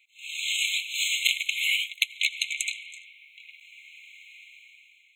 hockey outdoor player checked into boards +stick fall